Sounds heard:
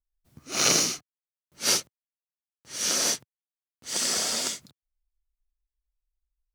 respiratory sounds